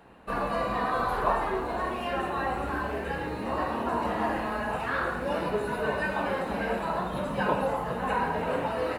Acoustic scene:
cafe